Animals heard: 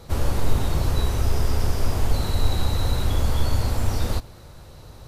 Winter Wren